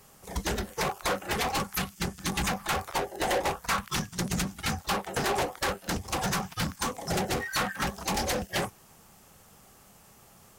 underworld march
a HEAVILY processed tapping on a table sound
processed, beat, experimental